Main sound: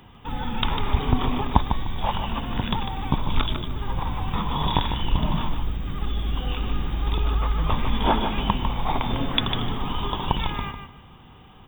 mosquito